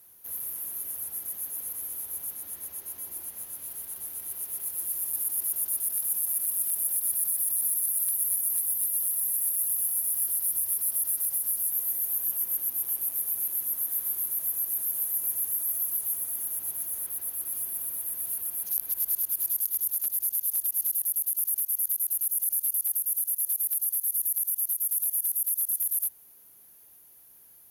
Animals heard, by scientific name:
Orchelimum gladiator